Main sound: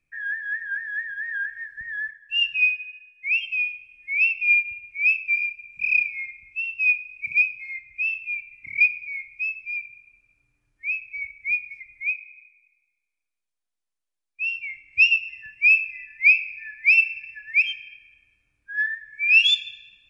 bird chirp